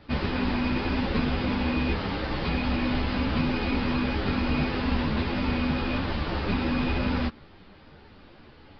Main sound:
slide rail